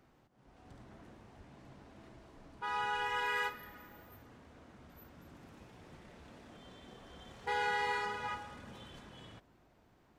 Loud city ambient 01
ambience, Budapest, car, cars, city, field-recording, horn, noise, street, traffic